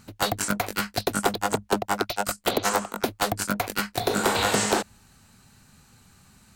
Some rapid processed percussion